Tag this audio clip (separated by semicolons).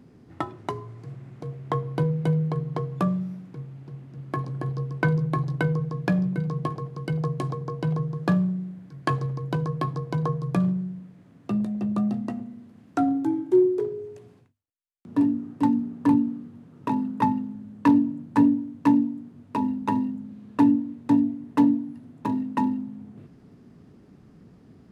asian; drum; h4; japan; percussion; ranad; sample; tokyo; xylophone; zoom